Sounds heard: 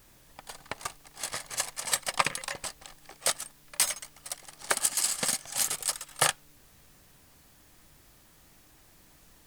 cutlery and silverware, domestic sounds and home sounds